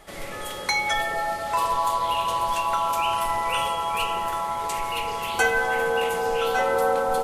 Muchty Chimes x3
Three sets of windchimes (small, medium and large) recorded in the back garden of a country cottage near Auchtermuchty, Fife (Scotland). Singing and fluttering birds can also be heard in the background. Recorded on Zoom H4n
bird-song, birdsong, country, magical, wind-chimes, windchimes